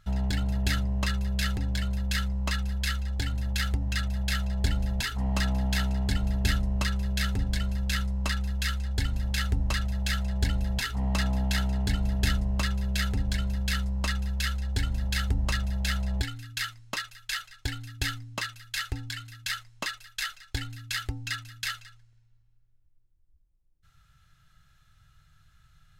A little loop I created when I was playing with the order and keys of the percussion
bamboo, Loop